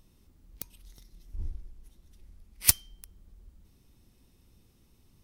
cigarette lighter
Lights several times, including flint wheel turns to try to get the flint crackling sound.